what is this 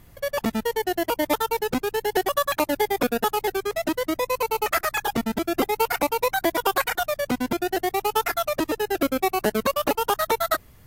Strange Loop
crazy, experimental, loop, loops, psychedelic, synth